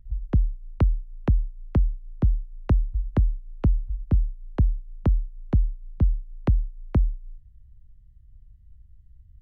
Part of 7 sounds from Corona sound pack 01\2022. All sounds created using Novation Bass Station II, Roland System 1 and TC Electronics pedal chain.
Unfinished project that I don't have time for now, maybe someone else can love them, put them together with some sweet drums and cool fills, and most of all have a good time making music. <3
deep, kick, low